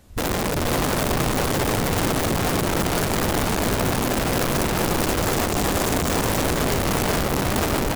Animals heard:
Black-and-white Warbler